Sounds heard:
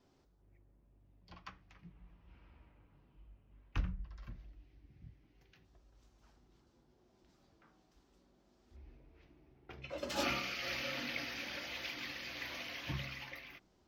door open close, toilet flushing